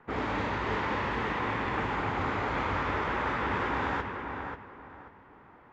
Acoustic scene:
street